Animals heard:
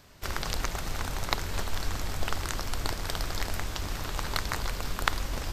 Yellow-rumped Warbler